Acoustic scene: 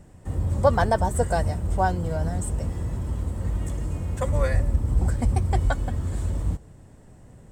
car